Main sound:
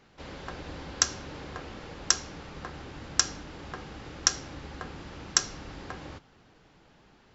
valve